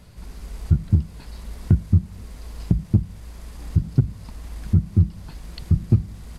efecto vocal creado con la garganta cambiando el pitch